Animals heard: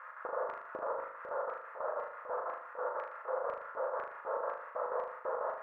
Golden-crowned Kinglet